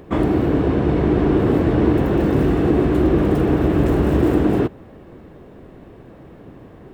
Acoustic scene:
subway